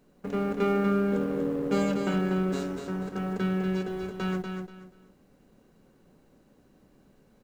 This is a recording of me playing the guitar (actually I can't play the instrument) made down in my cellar with a very bad equipment.
nasty, guitar, sound, bad-recording